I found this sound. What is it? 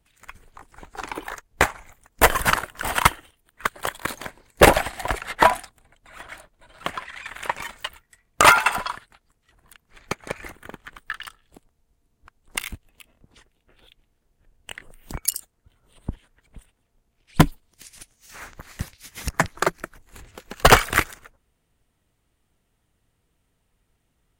Breaking large ice
Here's a really cool sample I must thank the bad weather here on the east coast for :) I managed to get a really cool recording of a large piece of ice cracking when I stomped on it. It really turned out nice and I only had to do minimal noise-reduction in post-pro. There are some really meaty cracks and snaps starting around the first 1/4 of the file. Cheers!